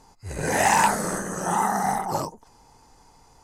a animal noise I recorded using my mouth